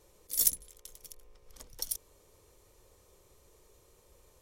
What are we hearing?
sons cotxe claus 2 2011-10-19
car, field-recording, sound